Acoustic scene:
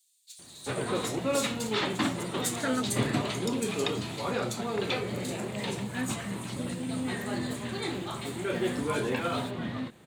crowded indoor